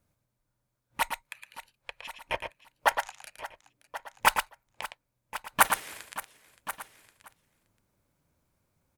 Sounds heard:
fire